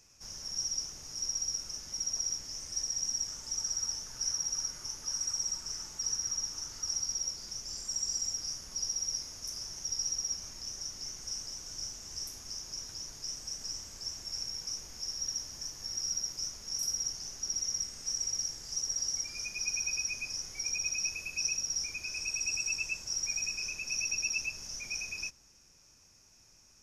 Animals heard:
Thrush-like Wren, White-throated Toucan